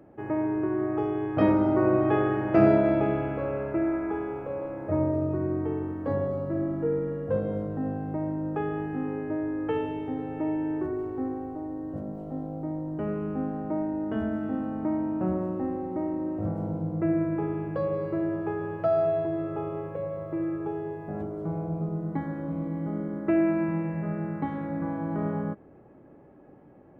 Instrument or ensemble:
solo piano